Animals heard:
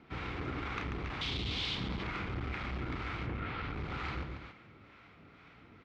American Crow